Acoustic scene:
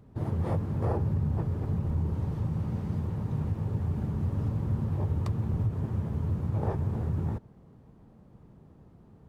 car